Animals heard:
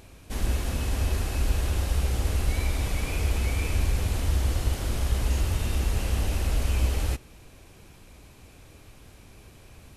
Tufted Titmouse